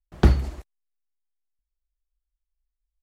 Hahn Kick
One sound taken from the 'Microblocks, vol.1' percussive found sound sample-pack. The sample-pack features 135 unique field recordings culled from the ordinary soundscapes of Santa Cruz, CA.
ambience, city, field-recording, kick-drum, noise, sample-pack